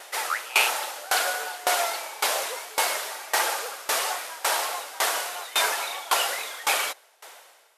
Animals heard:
Southern Fiscal